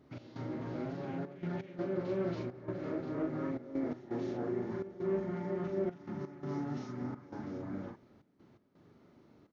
Satan sings a lullaby
hell, RPG, Horror, sound, play, words, back, spooky, satanic, game, wtf, me, voice, creepy, devil